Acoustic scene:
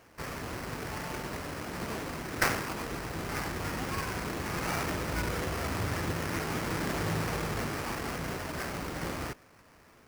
residential area